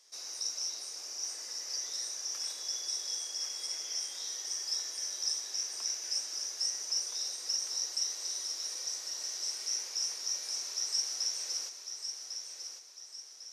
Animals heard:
Amazonian Barred-Woodcreeper, Amazonian Grosbeak, Black-faced Antthrush, Buff-breasted Wren, Elegant Woodcreeper, unidentified bird